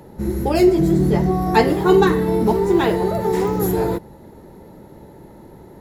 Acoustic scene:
crowded indoor